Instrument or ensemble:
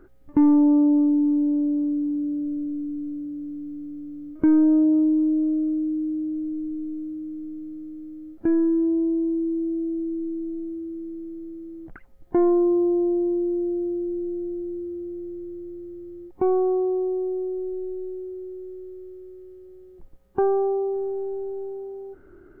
electric guitar